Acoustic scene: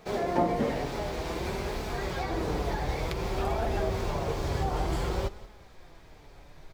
restaurant